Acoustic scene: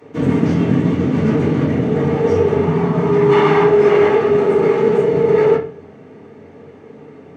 subway